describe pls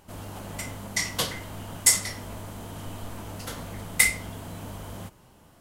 Recording of an empty kitchen with window open, city scape and birds can be heard in distance.